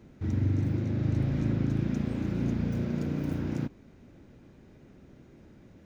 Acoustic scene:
residential area